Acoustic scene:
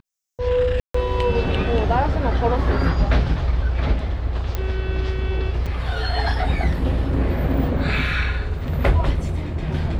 bus